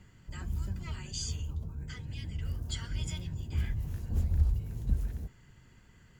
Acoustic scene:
car